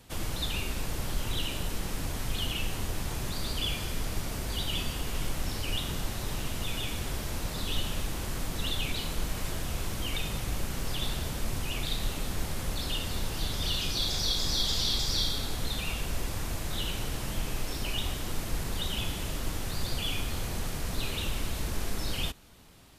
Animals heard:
Ovenbird, Red-eyed Vireo